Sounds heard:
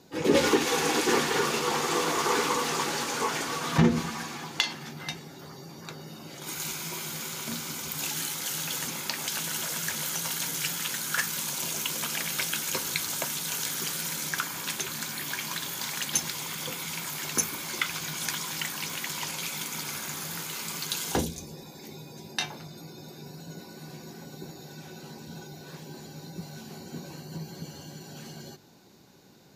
running water, toilet flushing